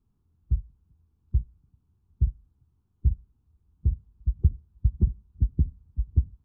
This is the sound of a heart beating. The heart beats slow at the beginning but speeds up at the end of this audio track. This sound was created by the use of a towel and it was edited in Reaper.